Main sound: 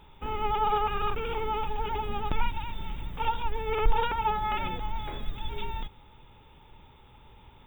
mosquito